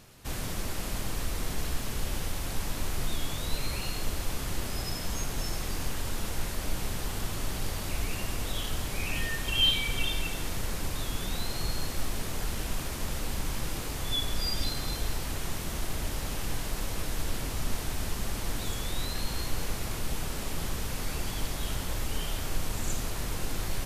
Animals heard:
Eastern Wood pewee, Hermit Thrush, Scarlet Tanager